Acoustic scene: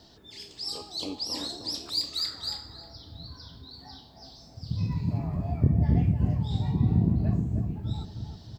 park